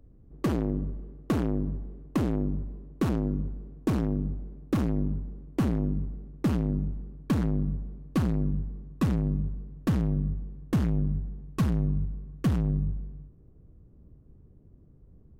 A set of 64 distorted kicks with gradually lowered equalizer frequency. Finaly the kicks are processed through a reverb. The kick is only generated with SonicCharge MicroTonic. Good for oldskool hardstyle, nustyle hardstyle, jumpstyle and hardcore.